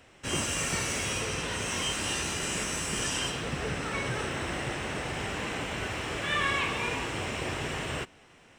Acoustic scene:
residential area